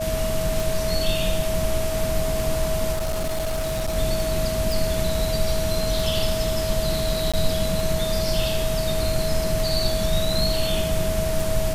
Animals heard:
Eastern Wood pewee, Red-eyed Vireo, Winter Wren